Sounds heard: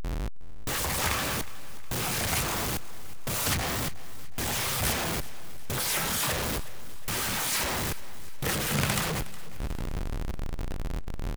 tearing